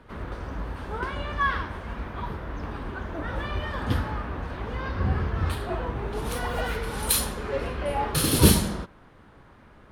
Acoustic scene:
residential area